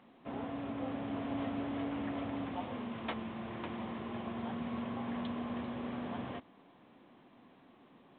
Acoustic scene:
bus